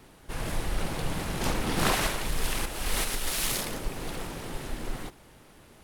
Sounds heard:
waves and surf, ocean, water